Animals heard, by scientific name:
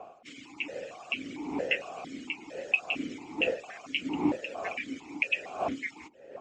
Boana bischoffi, Sphaenorhynchus surdus